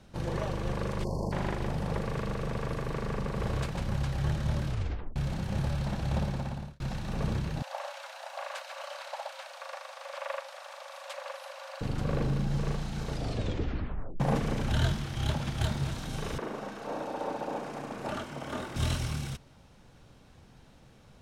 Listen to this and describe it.
Thailand longboat rattly motor on board false start, then start, drive at various speeds, shut off LEFT SIDE OFFMIC RIGHT SIDE ONMIC
boat, field-recording, longboat, motor, onboard, Thailand